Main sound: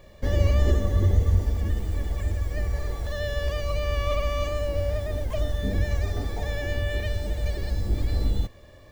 mosquito